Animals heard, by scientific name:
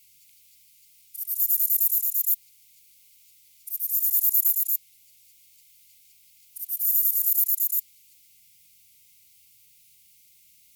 Sorapagus catalaunicus